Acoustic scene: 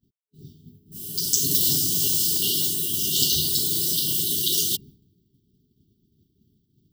restroom